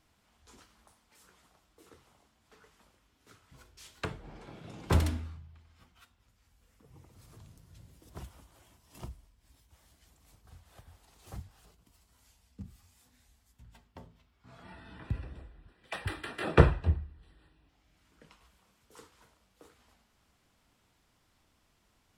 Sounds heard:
footsteps, wardrobe drawer open close